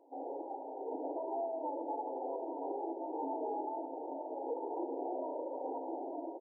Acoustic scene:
crowded indoor